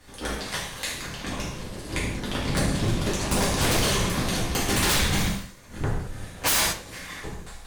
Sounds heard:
crumpling and crinkling